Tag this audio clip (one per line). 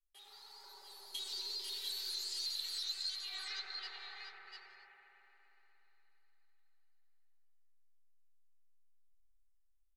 space-ships
sf
alien
outerspace